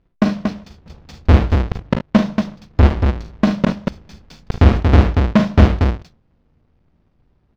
Spiffy Spank
Drum loop, 70 bpm, 4/4, 2 bars, reassembled with ReCycle.
drums, loop